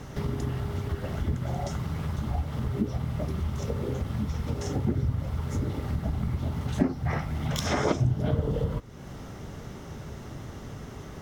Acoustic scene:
bus